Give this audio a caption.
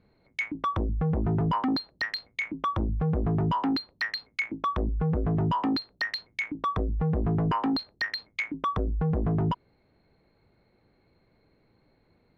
Some recordings using my modular synth (with Mungo W0 in the core)
Analog, Mongo, W0